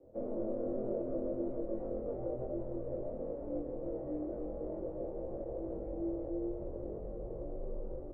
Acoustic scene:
bus